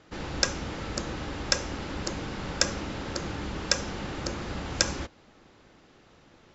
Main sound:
valve